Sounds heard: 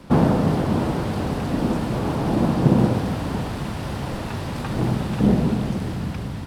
thunder, rain, water, thunderstorm